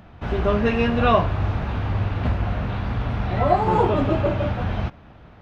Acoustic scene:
residential area